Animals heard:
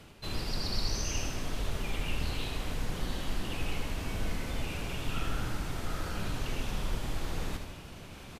American Crow, Black-throated Blue Warbler, Red-eyed Vireo, Wood Thrush